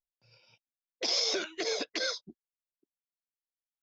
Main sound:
cough